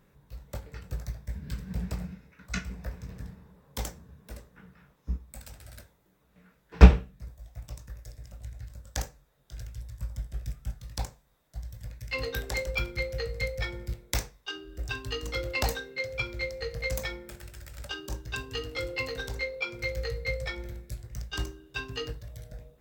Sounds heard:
keyboard typing, phone ringing, wardrobe drawer open close